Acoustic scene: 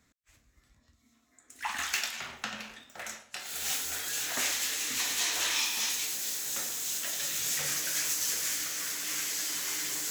restroom